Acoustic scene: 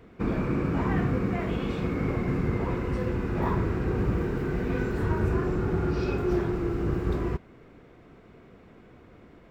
subway